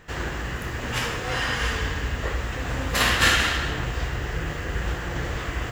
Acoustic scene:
restaurant